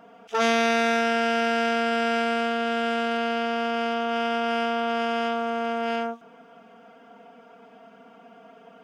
Alto Sax A#3
The A#3 note played on an alto sax
woodwind, sampled-instruments, alto-sax, sax, jazz, instrument, saxophone, music